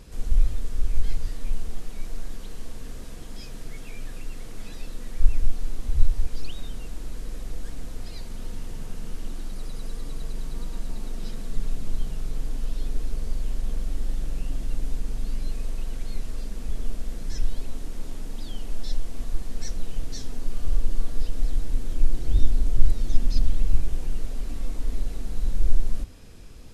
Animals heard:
Hawaii Amakihi, House Finch, Red-billed Leiothrix, Warbling White-eye